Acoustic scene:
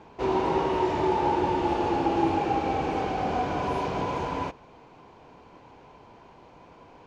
subway station